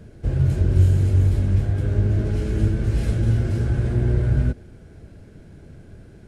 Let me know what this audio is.
train with one stop and ends in train station, and walk out from train